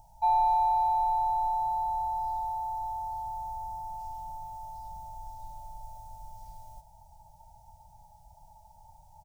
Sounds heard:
bell, doorbell, door, domestic sounds and home sounds, alarm